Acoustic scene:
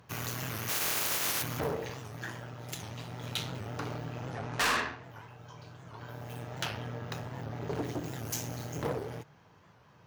restroom